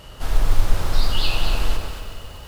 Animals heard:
Red-eyed Vireo